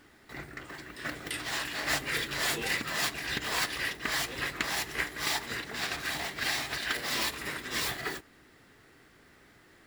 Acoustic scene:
kitchen